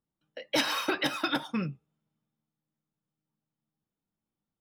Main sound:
cough